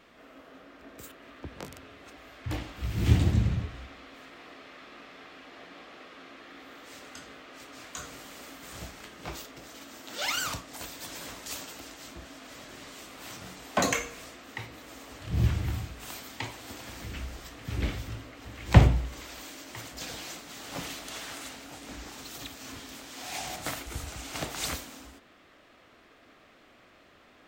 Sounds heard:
wardrobe drawer open close